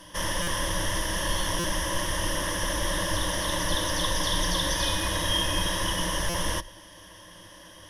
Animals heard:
Hermit Thrush, Ovenbird